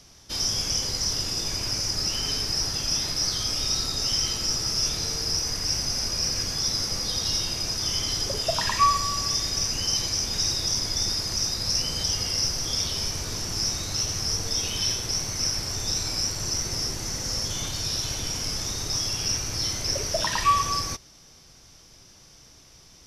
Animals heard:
Black-billed Thrush, Bluish-fronted Jacamar, Piratic Flycatcher, Russet-backed Oropendola, Undulated Tinamou, unidentified bird